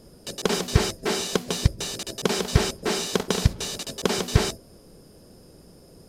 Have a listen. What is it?
Melodic succession 100 6-8
Catchy beat with an awesome end
catchy, loop, beat